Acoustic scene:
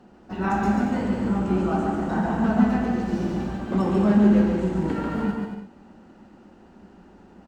restaurant